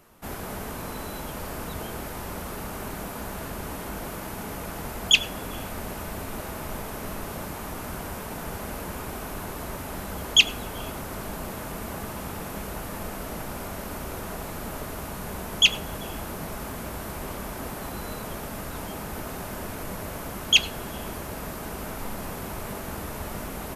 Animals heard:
White-crowned Sparrow